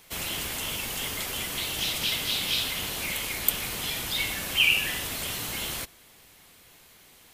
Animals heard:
Cape Robin-Chat